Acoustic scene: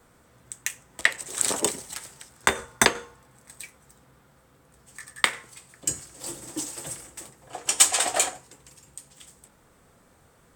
kitchen